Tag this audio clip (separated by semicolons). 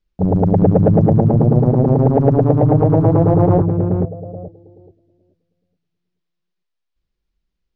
For; popular; Description; trap; Please; example; Your; should; sound-effect; multi-word; dashes; have; tags; tag; DescriptionName; a; dubstep; least; Effect; join; Siren; field-recording; Dub; 3